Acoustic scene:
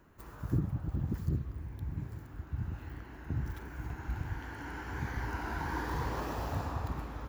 street